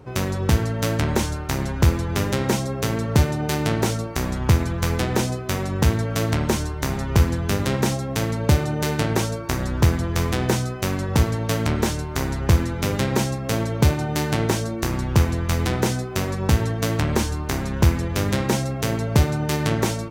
I made this simple loop. For me it's sounds like some game soundtrack.
heroes, Background, brave, soundtrack, minimal, videogame, Game, Loop